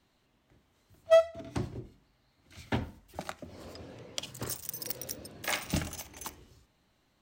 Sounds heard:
keychain